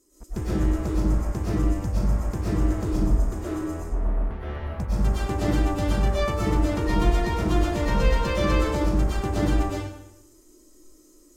A music I made for a dance I did.